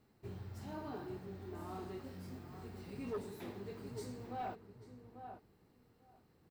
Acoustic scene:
cafe